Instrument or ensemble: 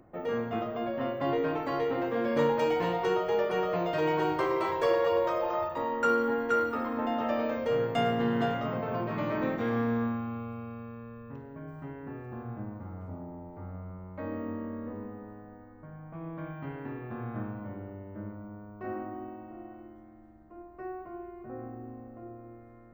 solo piano